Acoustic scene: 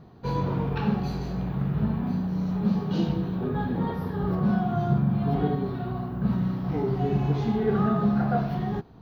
cafe